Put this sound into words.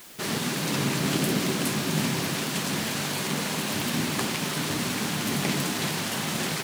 thunder storm mild raining
Thunderstorm with rain in the Netherlands
storm, raining, mild, thunder